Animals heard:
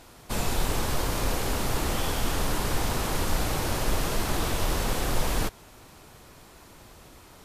Blackburnian Warbler